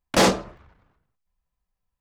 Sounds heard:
explosion